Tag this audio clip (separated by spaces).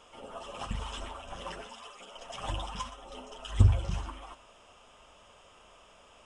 ambient field-recording movie-sound pipe sound-effect water water-spring water-tank